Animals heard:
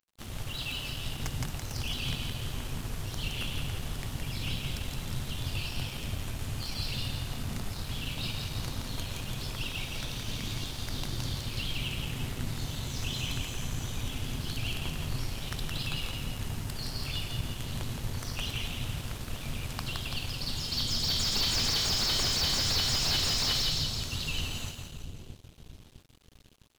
Black-and-white Warbler, Ovenbird, Red-eyed Vireo